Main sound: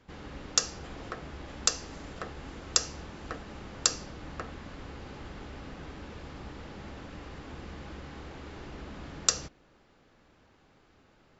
valve